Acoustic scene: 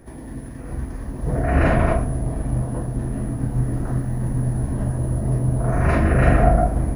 elevator